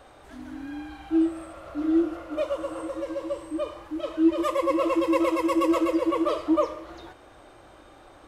2012 05 2012 Siamang gibbon
Rutting cries of a group of Siamang gibbons in the Duisburg zoo, Germany. Very loud and impressive. Zoom H4n